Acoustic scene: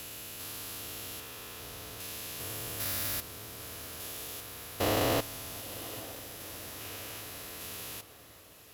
kitchen